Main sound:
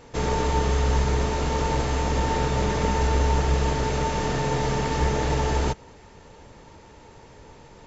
fan